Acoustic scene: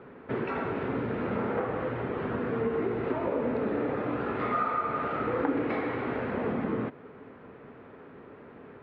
restaurant